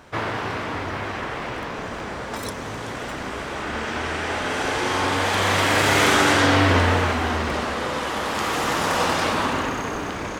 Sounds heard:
traffic noise and roadway noise, motor vehicle (road), vehicle